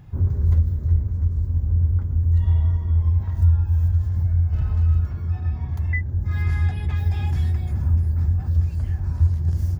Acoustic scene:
car